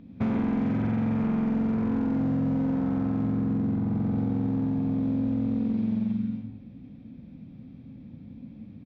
short guitar transitions one note distorted
Recorded with Epiphone sheraton II pro into a Mixpre 6 via DI box, cleaned up and effects added.